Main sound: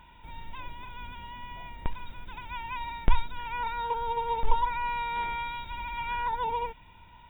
mosquito